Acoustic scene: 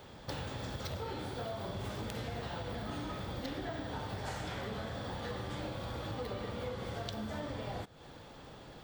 cafe